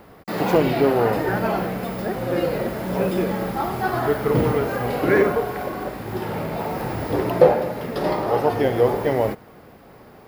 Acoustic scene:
cafe